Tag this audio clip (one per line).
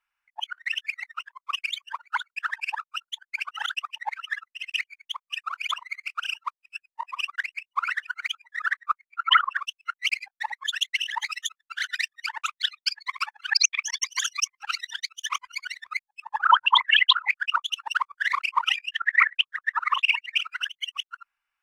soundscape
reaktor
experimental
ambient
space
drone